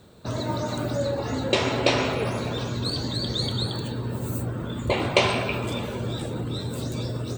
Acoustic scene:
residential area